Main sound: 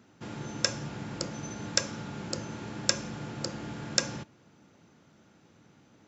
valve